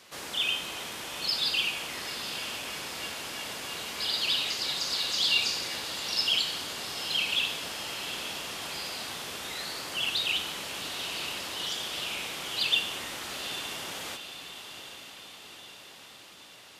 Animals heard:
Blackburnian Warbler, Eastern Wood pewee, Ovenbird, Red-breasted Nuthatch, Red-eyed Vireo, Scarlet Tanager